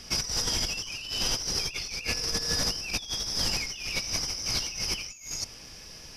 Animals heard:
Black-billed Thrush, Buff-throated Saltator, White-winged Becard